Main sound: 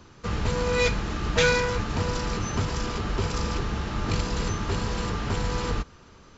slide rail